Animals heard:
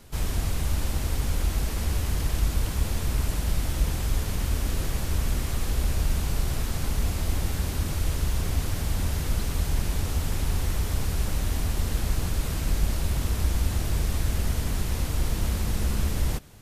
Red Crossbill